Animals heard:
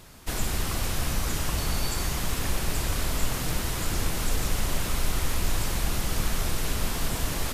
Black-throated Green Warbler